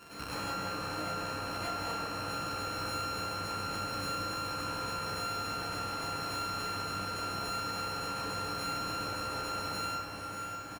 110801-danish radio1
01.08.11: the second day of my research on truck drivers culture. Inside the truck cab during road. Somewhere in Denmark on the motorway. Sounds of Danish radio (talks, music),engine in the backround.ambience.
field-recording, danish, truck, cab